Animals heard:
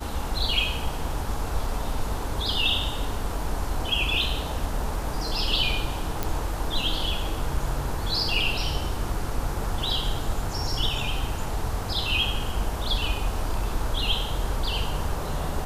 Red-eyed Vireo